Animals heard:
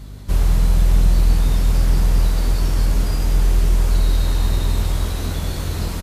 Winter Wren